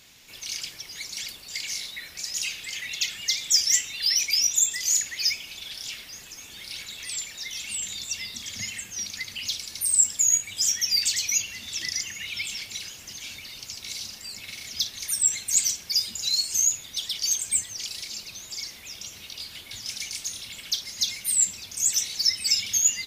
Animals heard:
Amethyst Sunbird, White-browed Robin-Chat